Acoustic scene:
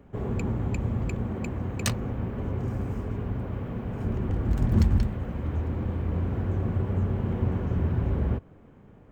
car